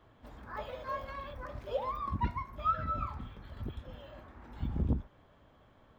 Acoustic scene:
residential area